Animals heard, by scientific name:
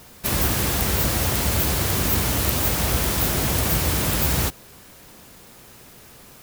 Thyreonotus corsicus